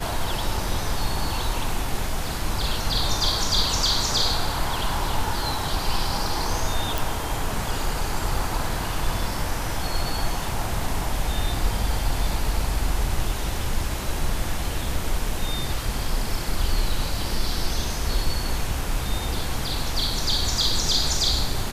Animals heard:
Black-capped Chickadee, Black-throated Blue Warbler, Black-throated Green Warbler, Blackburnian Warbler, Ovenbird, Pine Warbler, Red-eyed Vireo